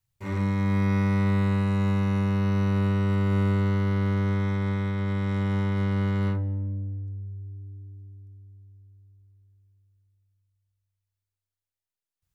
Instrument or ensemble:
cello